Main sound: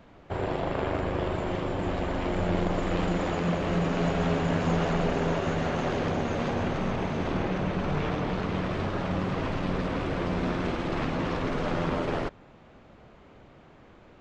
airplane